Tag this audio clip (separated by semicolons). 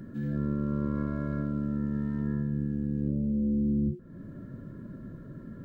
experimental; note; bowed; string; real